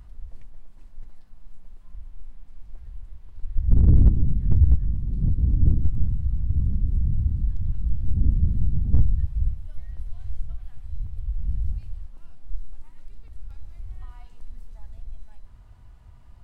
This recording is a sound-walk exercise for my class. This sound-walk starts within a music building to the outside of the building.